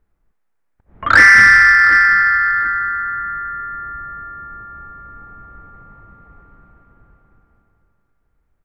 Xylophon - Glissando hoch
Upwards glissando played on a small xylophone